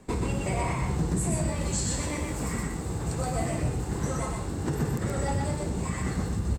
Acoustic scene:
subway